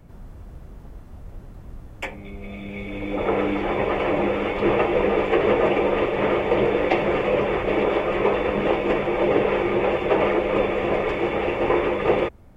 Washing Machine Washing cycle (contact mic)
Washing machine doing a washing cycle, recorded with a contact microphone.
mono, contact mic (JrF)